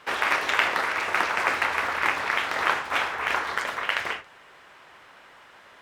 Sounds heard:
applause, crowd, cheering, human group actions